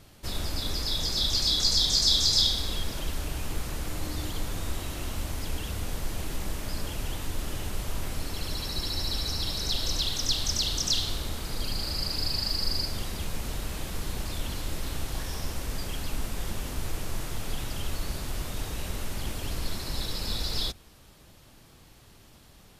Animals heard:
Eastern Wood pewee, Ovenbird, Pine Warbler, Red-eyed Vireo